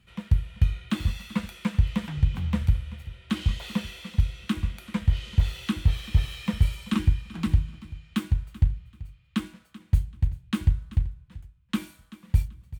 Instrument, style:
drum kit, funk